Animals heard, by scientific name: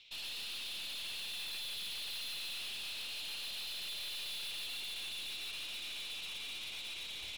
Henicopsaltria eydouxii